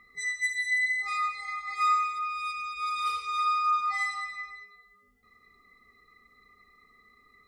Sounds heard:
squeak